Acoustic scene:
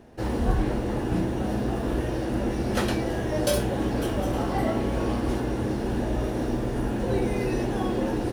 cafe